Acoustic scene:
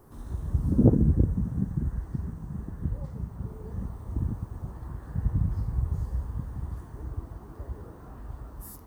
park